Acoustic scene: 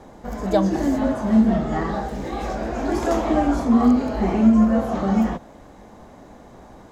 crowded indoor